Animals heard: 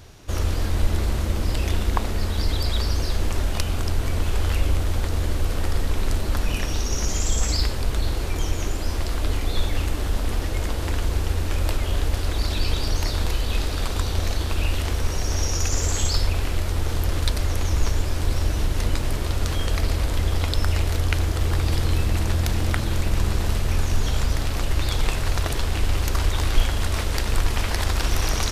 American Redstart, Magnolia Warbler, Northern Parula, Ovenbird, Red-eyed Vireo